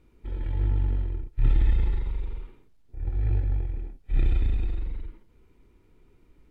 Lightweight growl of a dragon or monster etc